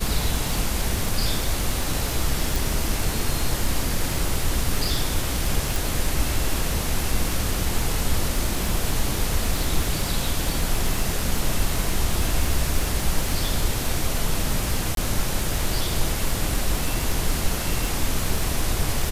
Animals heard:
Black-throated Green Warbler, Common Yellowthroat, Red-breasted Nuthatch, Yellow-bellied Flycatcher